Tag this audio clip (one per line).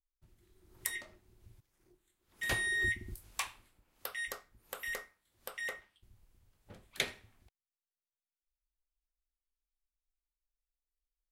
16
bit